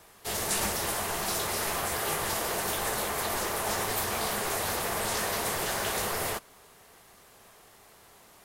Someone having a shower.
daily-life, Shower, Water